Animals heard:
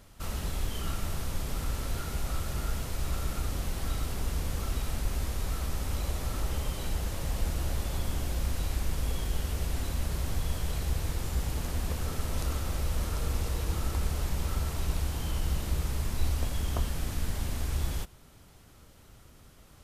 American Crow, American Robin, Blue Jay